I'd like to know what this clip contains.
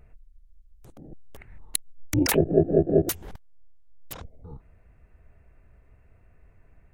this is what seagulls sound like through dfx-Scrubby-VST's ears... Funny shkriekss here and there (remix of crk365's seagulls).
mangled, useless, funny